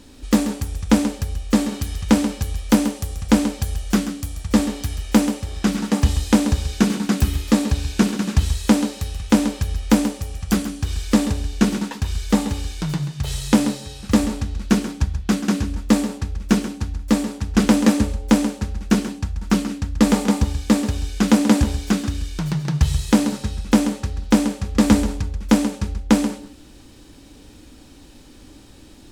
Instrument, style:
drum kit, rock